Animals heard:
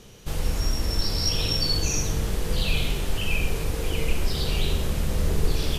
American Robin, Black-throated Green Warbler, Red-eyed Vireo